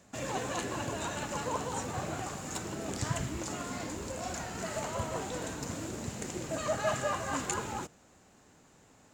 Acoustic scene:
park